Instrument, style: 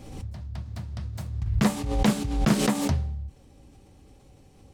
drum kit, rock